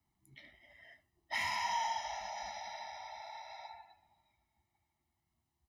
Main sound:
sigh